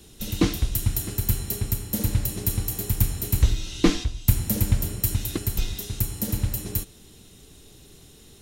sytherapie jazz hats 5
jazzy loop with hihats and cymbal
cymbal, hihat, jazz, loop